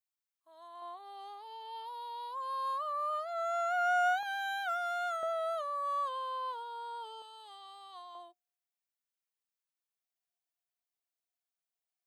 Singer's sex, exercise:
female, scales